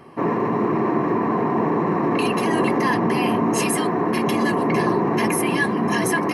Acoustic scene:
car